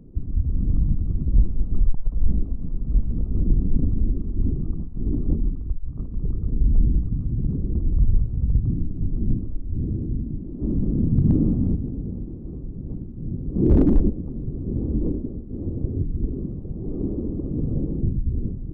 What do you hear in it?
Faked sound with a person with microphone standing close to the crater. It is about a volcano that has frequent mini eruptions, but enough sound to make the decibel meter pass 130 dB. Volcano eruptions like in the photo are characterized by a constant bombardment of lava that is thrown hundreds of meters, simultaneously with low frequency boooms. As lots of gas is pressed out through so called blow-holes, there is a constant background hiss. It's only madmen who are busy in this class of geophysists.
bio-geo, field-recording, nature, outdoors, sounds